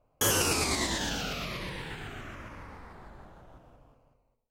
This sound is created from noise recorded by IC recorder and apply Paulstretch in Audacity:
Stretch factors: 1,1
Time resolution (seconds): 0,05